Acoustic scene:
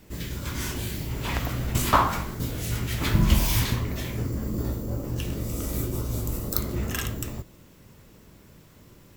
elevator